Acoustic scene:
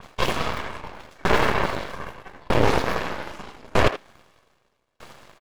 cafe